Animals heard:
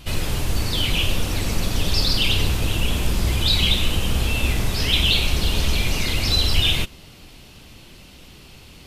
Ovenbird, Red-eyed Vireo, Rose-breasted Grosbeak